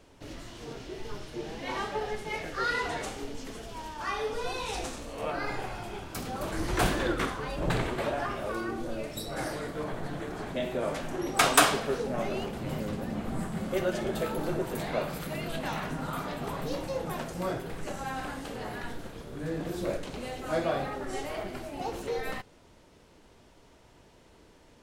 museum atrium
People entering the Bay Area Discovery Museum in San Francisco. Near the end of the recording a reporter comes to talk to me about how to get a hold of my boss.Recorded with the Zoom H4 on board mic sitting on a table.